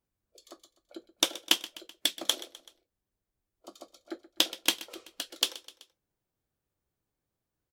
chun 1(HRK)
A soundclip I recorded of myself doing Chun-Li's BnB link combo (HRK version) on my arcade stick.
It helps when learning the precise timing of each button press if I ever forget it.
Chun, Chun-Li, Combo, Help, SFV